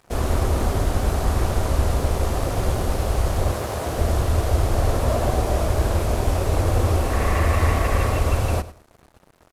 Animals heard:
Northern Flicker, unidentified bird